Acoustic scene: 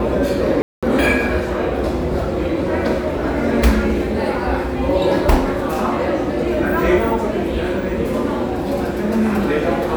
crowded indoor